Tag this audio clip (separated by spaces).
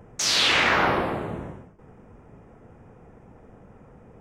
attack games sf game sounds video attacking